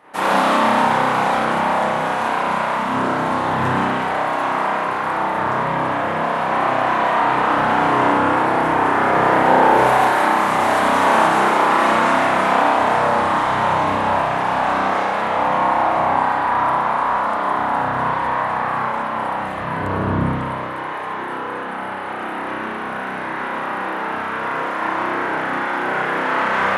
Cars passing by on a road while I'm cycling. Made with CanonLegria camcorder.
CanonLegria, cars, city, noise, road, traffic, transport, tyres